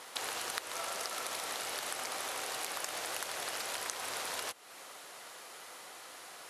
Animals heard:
Canada Goose